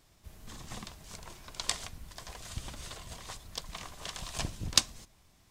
Opening folded papers
handing of paper,pages. Unfolding papers, pages.
book, newspaper, turning, pages, turn, papers, paper, page, unfolding, reading